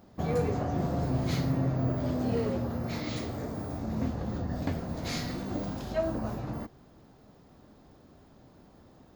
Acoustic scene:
bus